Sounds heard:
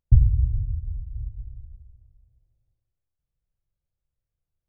boom, explosion